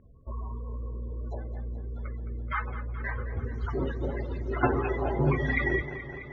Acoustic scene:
kitchen